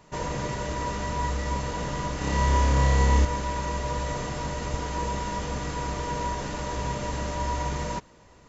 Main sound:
fan